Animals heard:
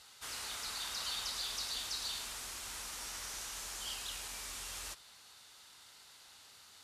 Ovenbird, Red-eyed Vireo